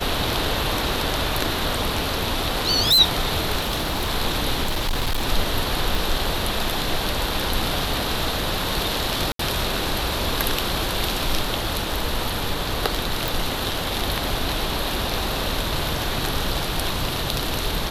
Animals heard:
Hawaii Amakihi